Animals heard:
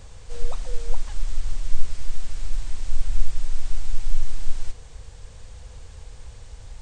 Hawaiian Petrel